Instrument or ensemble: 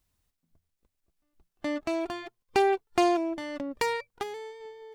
acoustic guitar